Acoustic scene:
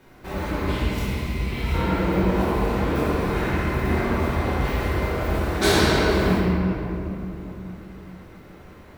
subway station